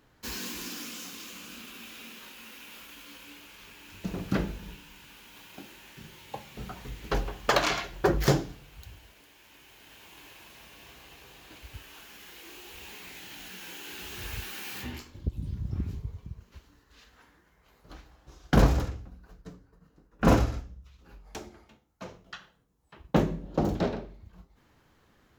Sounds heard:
running water, window open close